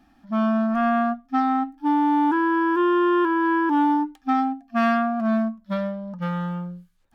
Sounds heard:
wind instrument and woodwind instrument, musical instrument, music